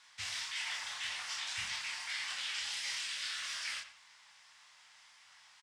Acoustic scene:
restroom